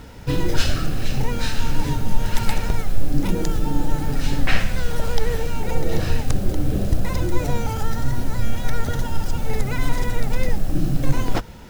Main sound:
mosquito